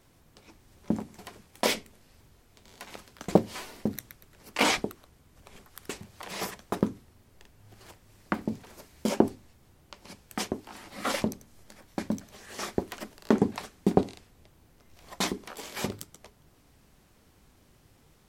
wood 17b boots shuffle
Shuffling on a wooden floor: boots. Recorded with a ZOOM H2 in a basement of a house: a large wooden table placed on a carpet over concrete. Normalized with Audacity.